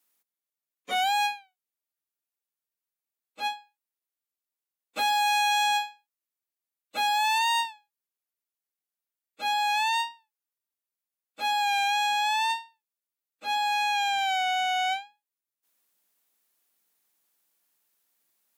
cartoon whining
cartoon-appearance, chord, whining, appearance, cartoon, whine, chords